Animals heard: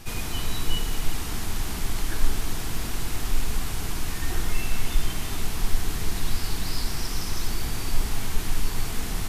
Black-throated Green Warbler, Hermit Thrush, Northern Parula